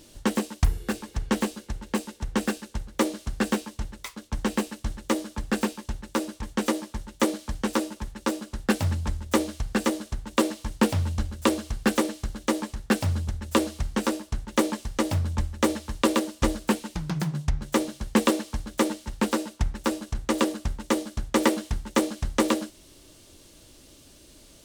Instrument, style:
drum kit, country